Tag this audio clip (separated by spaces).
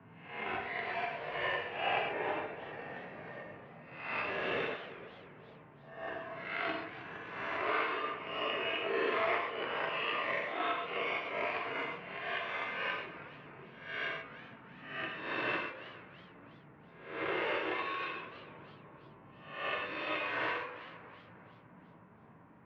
petroleum lantern petroleum-lamp night lighting retro lamp oil light